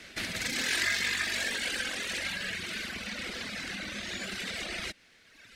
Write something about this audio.
20211010 PlaçaCentreCivicCarrer Humans Traffic Noisy Annoying
Urban Ambience Recording at the square in front of the Baró de Viver Centre Cívic, by Caracas Street, Barcelona, October 2021. Using a Zoom H-1 Recorder.
Annoying, Humans, Noisy, Traffic